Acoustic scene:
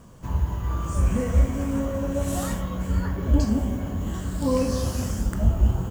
park